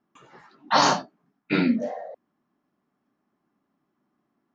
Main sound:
throat clearing